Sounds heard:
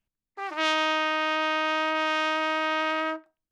trumpet, brass instrument, musical instrument, music